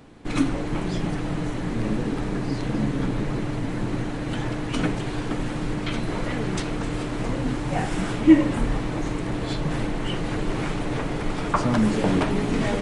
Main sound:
cough